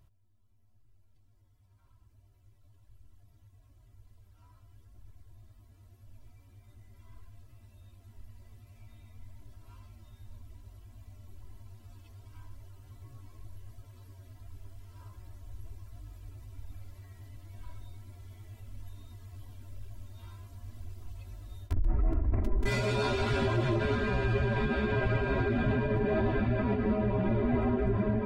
YZ2bigbang
How can I describe Big Bang in a few minutes with my primitive Tools? Answer: I can't. So, skip it and let your followers listen to something comprehensive stuff. E.g. Donald Trump making a fart at the oval table. Nanana...we shouldn't forget, that we humans have a supertool: our fantasy and ability SHARE ABSTRACTIONS AND DREAMS. So here comes my Picture:
1. Before the BB some sort of activity in the nonexistent World. The scale is eons.
2. Bang! The scale is in the exp -10 something.
3. Scale is billion years. The Creation is never to stop Your Life time is so short that it is not readable. You are just a fart.
space, bigbang, theory, Creation, sci-fi, fantasy